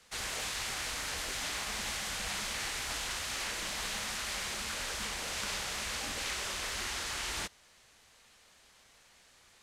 waterspout, small city square Lisbon
Waterspout in a cistern, I am moving towards the splashing and walking away again. Small city square in Lisbon, summer 1984. No traffic noise.